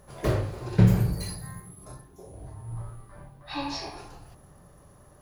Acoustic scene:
elevator